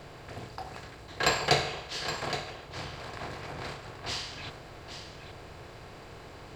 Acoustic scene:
kitchen